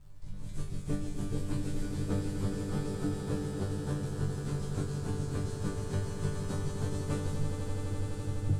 Scratching pants
Someone scratching his pants.